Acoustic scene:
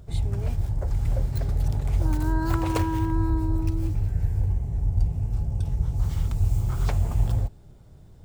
car